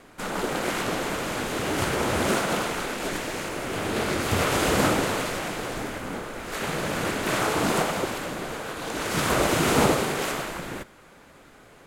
Kookkaat aallot hiekkarantaan / Bigger waves on the beach
Järven isohkot aallot lyövät rantaan, veden kohinaa.
Paikka/Place: Suomi / Finland / Puruvesi
Aika/Date: 04.07. 1994
Soundfx, Yleisradio, Tehosteet, Field-Rrecording, Lake, Suomi, Finland, Vesi, Water, Yle, Finnish-Broadcasting-Company